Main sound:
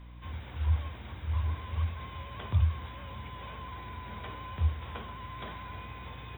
mosquito